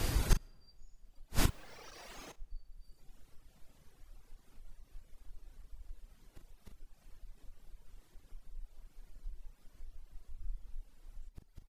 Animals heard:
Black-throated Green Warbler